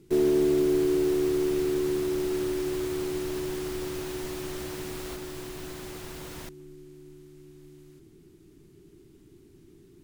Low D, on a nylon strung guitar. belongs to samplepack "Notes on nylon guitar".